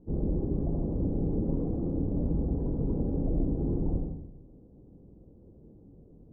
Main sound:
pump